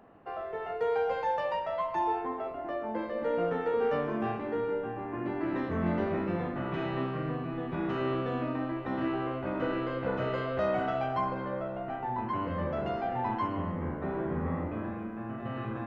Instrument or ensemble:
solo piano